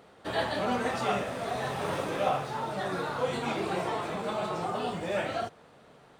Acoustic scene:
crowded indoor